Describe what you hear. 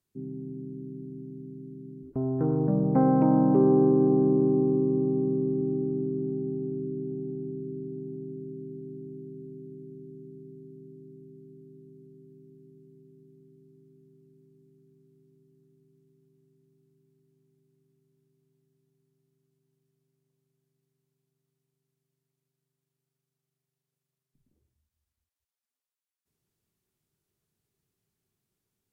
rhodes mystery bed 5
Arpeggio chord played on a 1977 Rhodes MK1 recorded direct into Focusrite interface. Has a bit of a 1970's mystery vibe to it.
chord, electroacoustic, keyboard, mysterious, rhodes, suspense, vintage